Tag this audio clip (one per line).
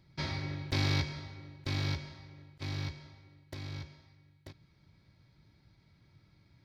drums
filter
free
guitar
loops
sounds